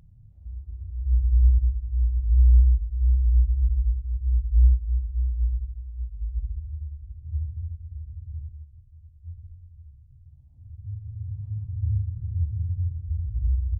Great as background filler, for sci-fi lab or engine sounds in games, dark ambient compositions.
alien, ambient, background, loop, loopable, low, ominous, planet, rumble, sci-fi, seamless